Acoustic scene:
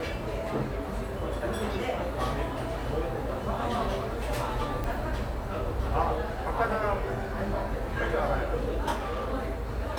cafe